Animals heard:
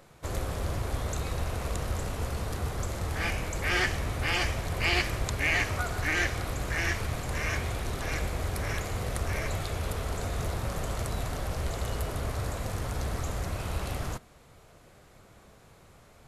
Mallard, Northern Cardinal